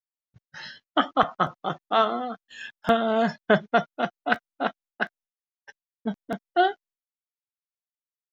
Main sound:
laughter